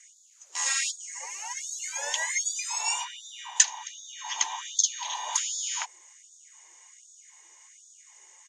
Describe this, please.
Sound of a mechanical hard drive being spun up after pressing a power button. Recorded with a Shure SM58 and post processed with Audacity.
computer, drive, electronic, hard, hdd, machine, mechanical, motor